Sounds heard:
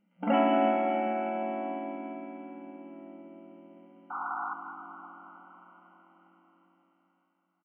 electric guitar, strum, guitar, plucked string instrument, musical instrument, music